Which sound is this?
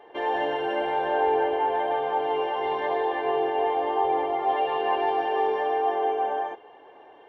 A luscious pad/atmosphere perfect for use in soundtrack/scoring, chillwave, liquid funk, dnb, house/progressive, breakbeats, trance, rnb, indie, synthpop, electro, ambient, IDM, downtempo etc.
130, progressive, expansive, evolving, soundscape, 130-bpm, liquid, house, morphing, reverb, dreamy, luscious, long, wide, effects, pad, atmosphere, melodic, ambience